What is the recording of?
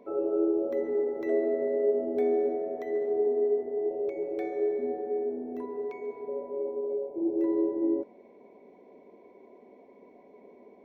Sweet thang (instrumental edit)
Two detuned music boxes played in stereo against an vocoder soundscape.